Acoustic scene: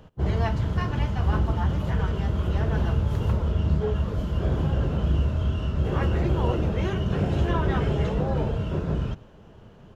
subway